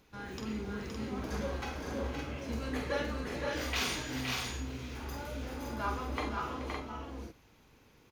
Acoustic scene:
restaurant